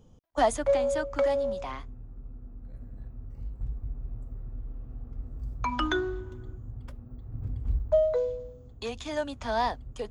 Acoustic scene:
car